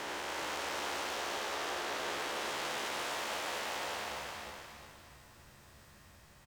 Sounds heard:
splash and splatter, liquid